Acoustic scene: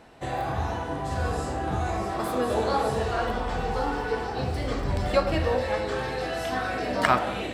cafe